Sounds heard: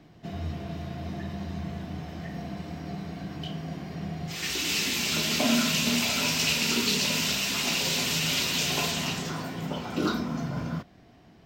running water, toilet flushing